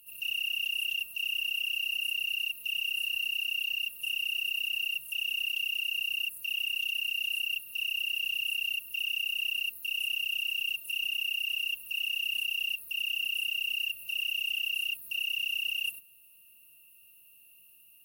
AMB-soir été,grillonRapproché
Close-up recording of a cricket, summer evening, Bourgogne
ambience, cricket, fiel, field-recording, grillon, nature, summer